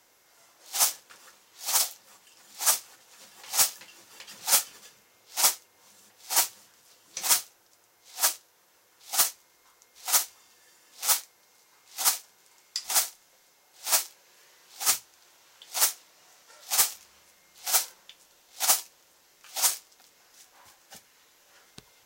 rice in a plastic container
beat, container, plastic, rice